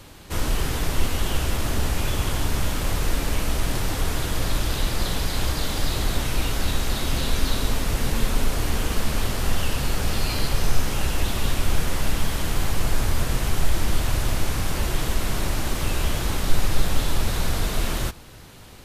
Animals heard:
Black-throated Blue Warbler, Ovenbird